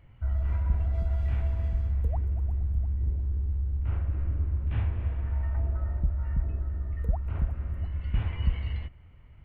This is my Ambient loop for my college work